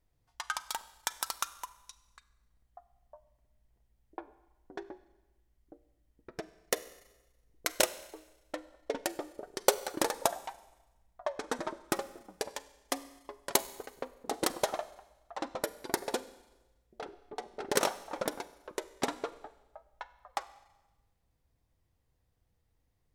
A tin aluminiumcover on a container makes noise when being pushed by air in a sealed container
noise, sealed-container, aluminium